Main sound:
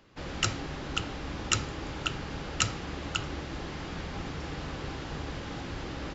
valve